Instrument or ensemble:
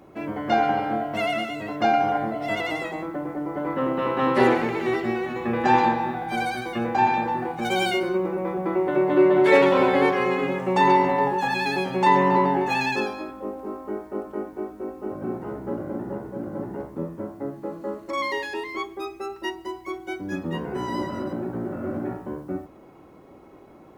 accompanied violin